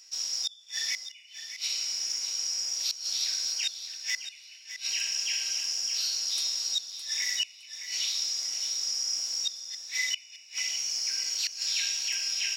Thailand jungle day birds crickets insects echo cleaned
Thailand, insects, crickets, field-recording, day, jungle, birds